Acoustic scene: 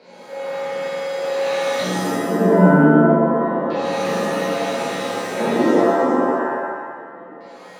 elevator